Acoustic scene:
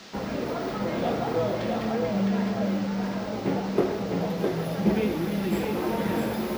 cafe